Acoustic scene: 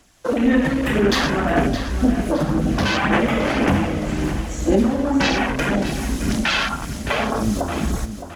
crowded indoor